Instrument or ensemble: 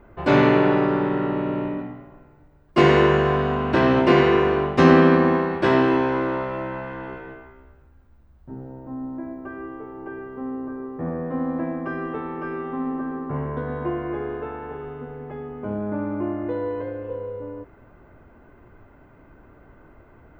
solo piano